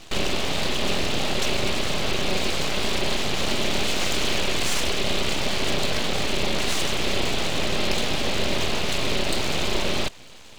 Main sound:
pump